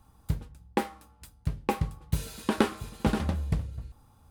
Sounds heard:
drum, drum kit, percussion, musical instrument, music